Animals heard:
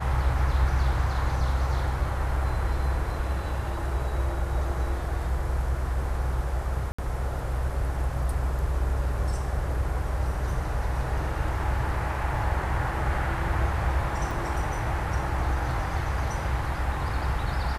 Common Yellowthroat, Downy Woodpecker, Ovenbird